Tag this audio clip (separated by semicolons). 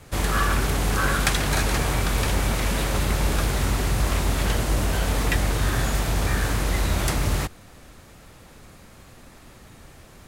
Farm; Atmosphere; Field-Recording